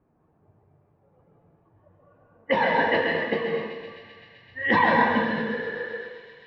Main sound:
cough